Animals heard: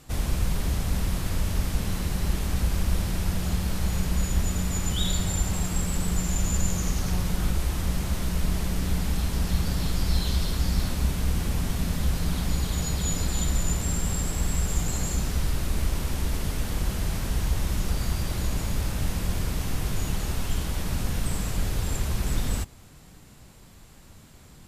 Black-throated Green Warbler, Blue-headed Vireo, Golden-crowned Kinglet, Ovenbird